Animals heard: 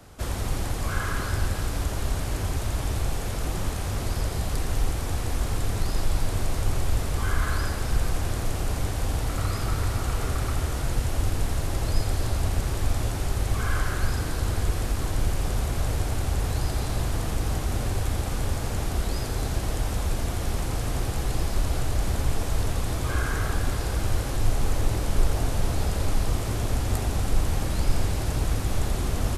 Eastern Phoebe, Red-bellied Woodpecker, unidentified bird